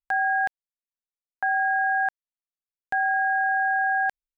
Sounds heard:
telephone, alarm